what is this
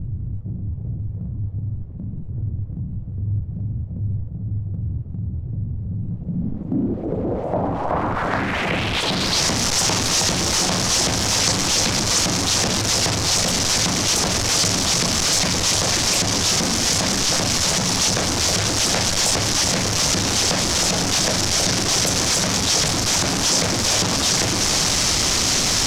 concrete 12c squeakysportshoes run
Running on concrete: squeaky sport shoes. Recorded with a ZOOM H2 in a basement of a house, normalized with Audacity.